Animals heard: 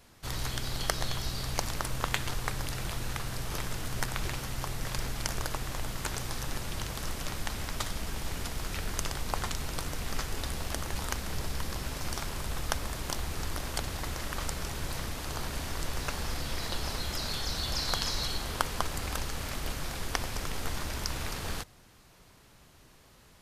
Ovenbird